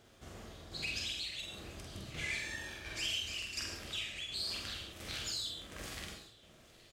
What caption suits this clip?
Song of a Superb Starling, with sparrows and a peacock in the background. Recorded with a Zoom H2.
aviary, bird, birds, exotic, jungle, peacock, rainforest, songbird, sparrows, starling, tropical, zoo